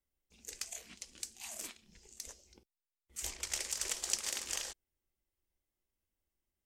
Taking snacks from the package and eating the snacks
bite, chips, crunch, eat, eating, feed, food, snack, snacks